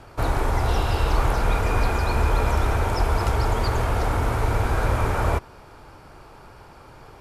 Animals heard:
American Goldfinch, Red-winged Blackbird